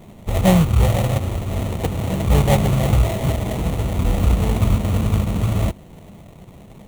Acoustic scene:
car